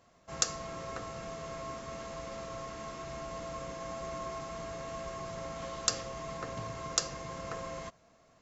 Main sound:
valve